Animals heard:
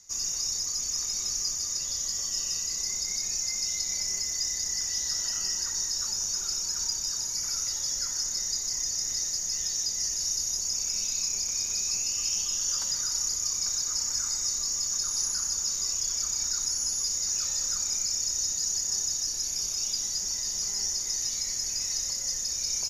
Black-faced Antthrush, Black-spotted Bare-eye, Goeldi's Antbird, Gray-fronted Dove, Great Antshrike, Hauxwell's Thrush, Rufous-fronted Antthrush, Striped Woodcreeper, Thrush-like Wren